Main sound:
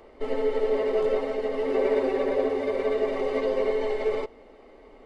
violin